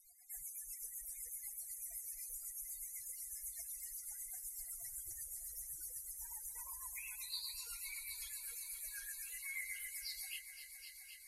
This is a quiet ambiance in an indoor jungle, with a waterfall and the song of a Bali Starling throughout.